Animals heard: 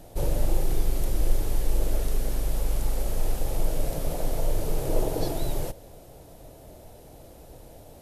Hawaii Amakihi